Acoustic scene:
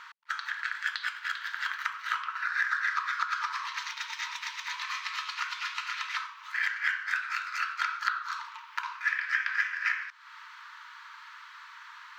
restroom